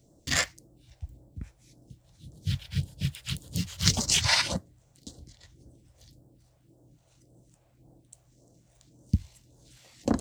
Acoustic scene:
kitchen